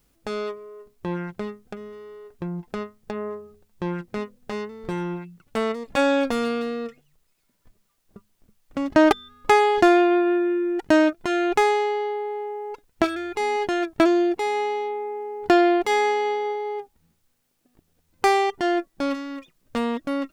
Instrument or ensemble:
acoustic guitar